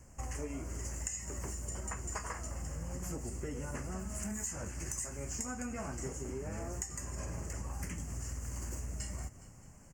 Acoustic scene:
restaurant